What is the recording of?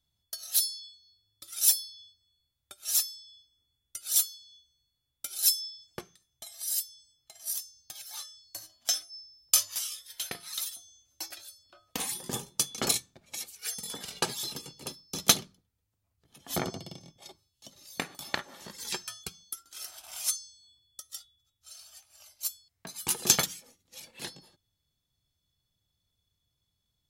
Indoor Kitchen Knife Scrape Clang Zing Various
Kitchen knife sounds. Scraping, clanging, etc.